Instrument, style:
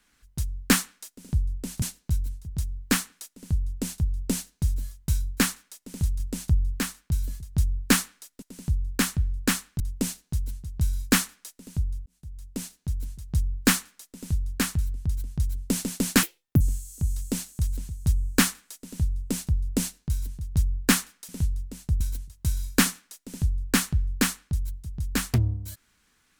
drum kit, funk